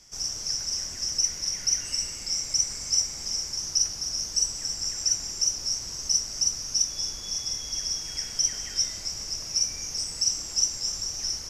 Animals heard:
Amazonian Grosbeak, Buff-breasted Wren, Cinnamon-throated Woodcreeper, Hauxwell's Thrush, unidentified bird